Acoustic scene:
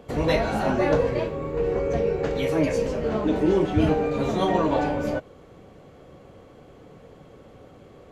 crowded indoor